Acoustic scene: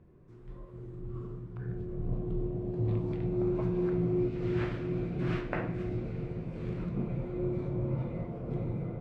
elevator